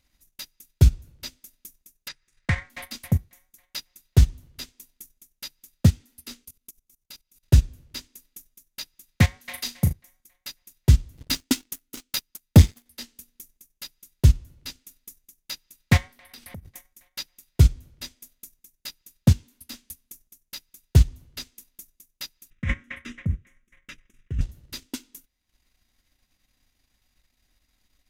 Laba Daba Dub (Drums)
Roots Rasta DuB
DuB, Rasta, Roots